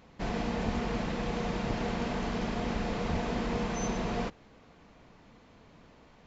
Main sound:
fan